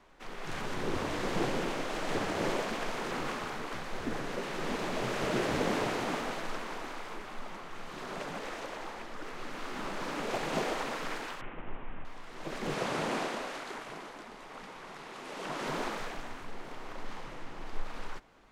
Surf loop 03-selection
lake-michigan, surf, waves